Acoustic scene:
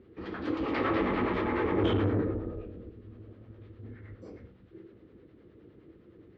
elevator